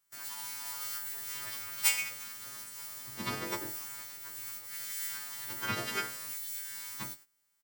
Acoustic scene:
kitchen